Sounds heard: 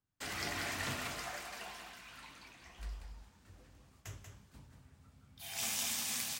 footsteps, running water, toilet flushing